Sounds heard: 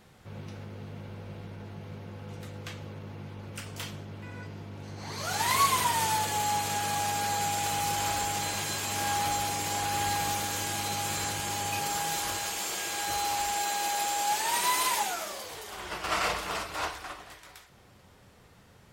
microwave, vacuum cleaner